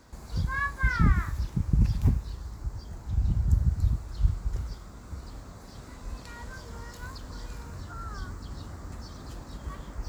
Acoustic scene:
park